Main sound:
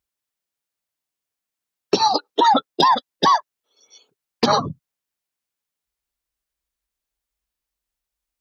cough